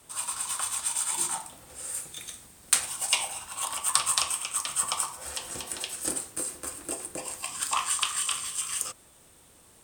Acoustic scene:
restroom